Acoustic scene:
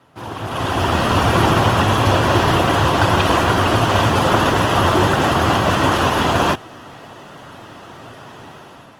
park